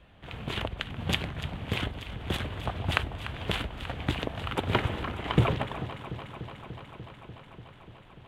Footsteps Walking Boot Gravel to Pontoon
A selection of short walking boot sounds. Recorded with a Sennheiser MKH416 Shotgun microphone.
outdoors, foley, walkingboots, footsteps, sfx, gravel, boots, pontoon, crunch, water